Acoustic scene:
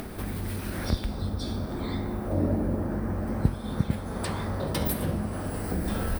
elevator